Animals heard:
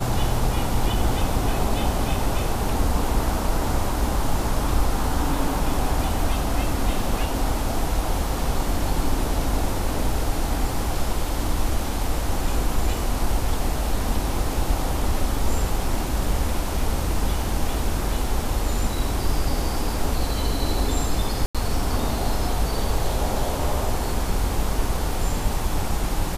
Brown Creeper, Red-breasted Nuthatch, Winter Wren